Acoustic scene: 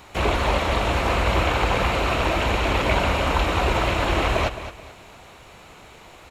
park